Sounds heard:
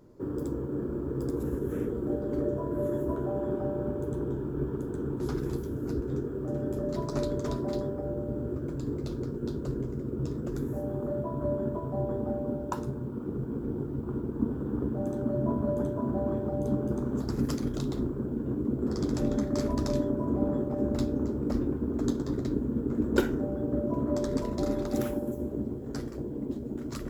coffee machine, keyboard typing, phone ringing